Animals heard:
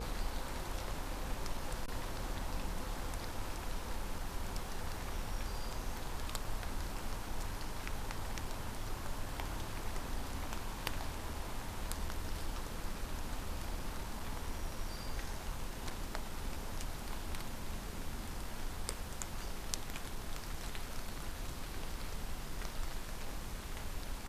Black-throated Green Warbler, Ovenbird